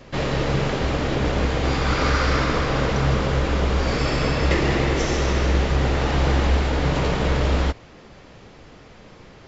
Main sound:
fan